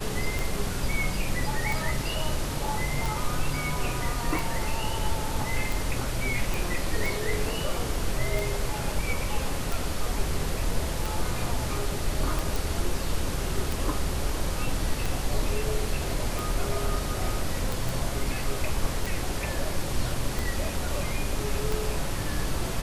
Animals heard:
Yellow-backed Oriole